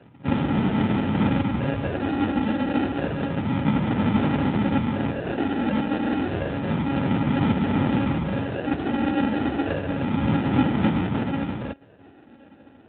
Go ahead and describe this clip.
Road noise New Zealand Fiat ducato campervan
The road noise from a Fiat Ducato Campervan on state highway 94 near Mount Hamilton.
New Zealands roads are rather gnarly with the gravel protruding from the tar.Hence the high noise.